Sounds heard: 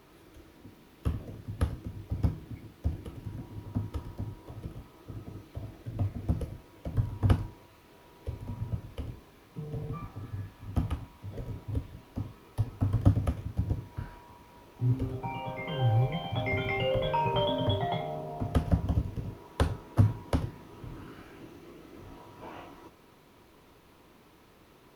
keyboard typing, phone ringing, vacuum cleaner